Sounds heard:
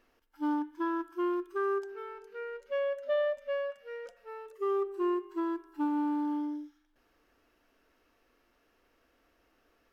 wind instrument and woodwind instrument, musical instrument, music